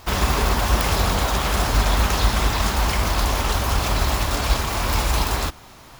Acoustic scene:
park